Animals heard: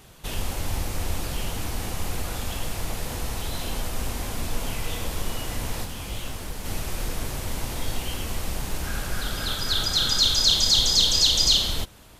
American Crow, Hermit Thrush, Ovenbird, Red-eyed Vireo